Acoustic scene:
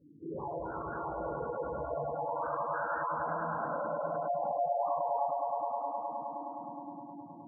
street